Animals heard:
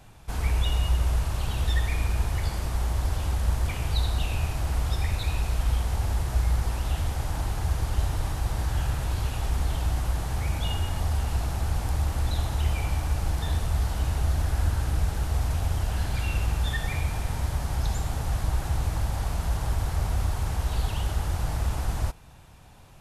Gray Catbird